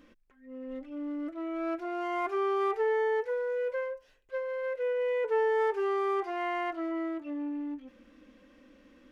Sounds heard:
wind instrument and woodwind instrument, musical instrument, music